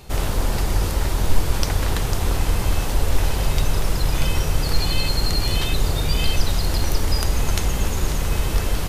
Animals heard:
Red-breasted Nuthatch, Winter Wren